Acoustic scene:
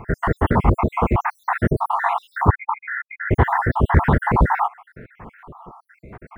street